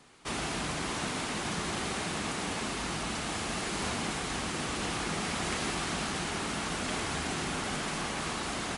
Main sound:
rain